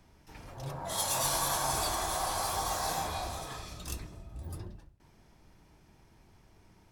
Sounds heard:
sliding door, door, domestic sounds and home sounds